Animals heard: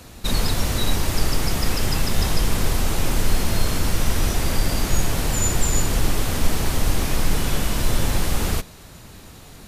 Black-throated Green Warbler, Golden-crowned Kinglet, Swainson's Thrush, Winter Wren